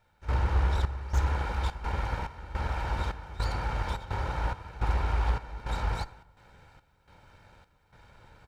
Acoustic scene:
park